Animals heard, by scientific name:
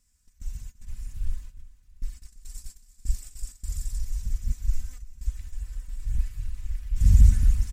Chorthippus biguttulus